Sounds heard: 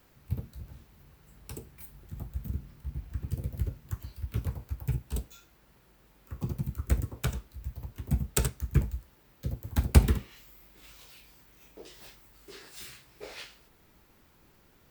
footsteps, keyboard typing